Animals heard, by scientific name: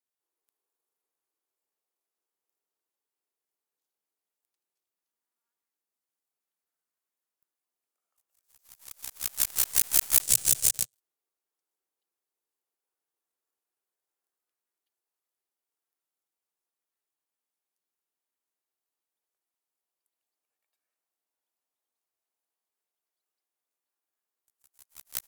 Pseudochorthippus parallelus